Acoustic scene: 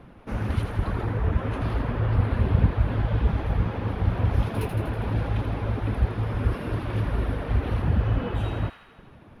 residential area